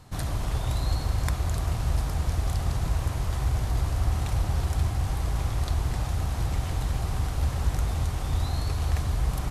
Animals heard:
Eastern Wood-Pewee